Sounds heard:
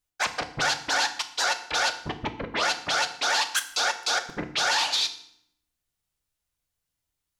scratching (performance technique), musical instrument, music